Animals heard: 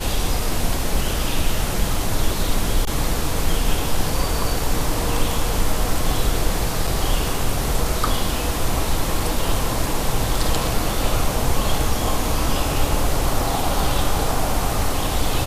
Black-throated Green Warbler, Brown Creeper, Red-eyed Vireo